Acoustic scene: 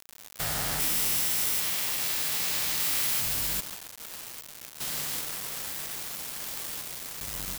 restroom